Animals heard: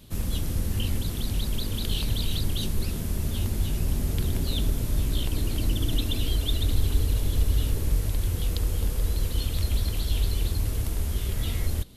Erckel's Francolin, Eurasian Skylark, Hawaii Amakihi